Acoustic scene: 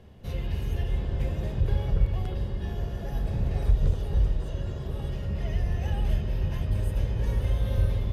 car